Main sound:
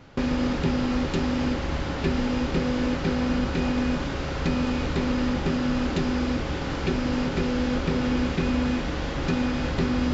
slide rail